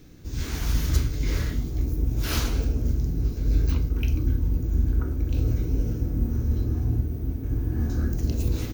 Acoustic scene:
elevator